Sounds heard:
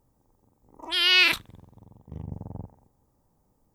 meow, purr, cat, domestic animals and pets, animal